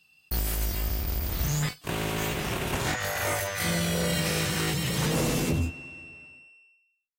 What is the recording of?
Electric Shock 4
Sounds developed in a mix of other effects, such as electric shocks, scratching metal, motors, radio and TV interference and even the famous beetle inside a glass cup.
Futuristic, Machines, Sci-fi, Electronic, Mechanical